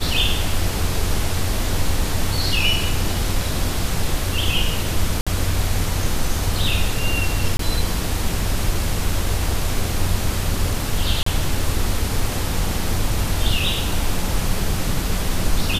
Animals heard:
Hermit Thrush, Red-eyed Vireo